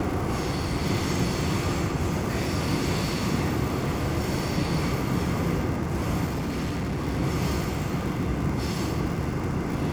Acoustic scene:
subway